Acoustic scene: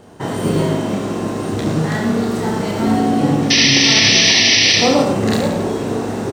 cafe